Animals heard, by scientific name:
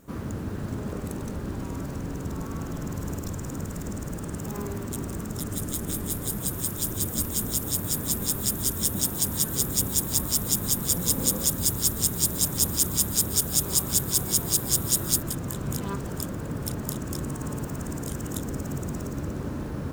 Gomphocerus sibiricus